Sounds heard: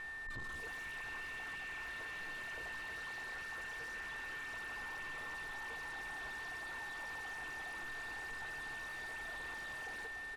sink (filling or washing), domestic sounds and home sounds